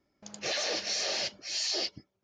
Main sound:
sniff